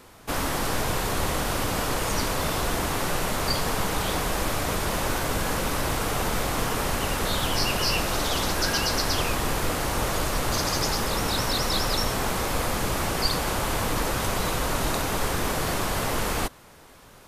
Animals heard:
Dusky Flycatcher, Fox Sparrow, MacGillivray's Warbler, Mountain Chickadee, Mountain Quail, Western Tanager